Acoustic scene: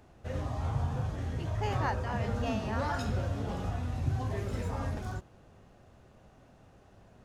restaurant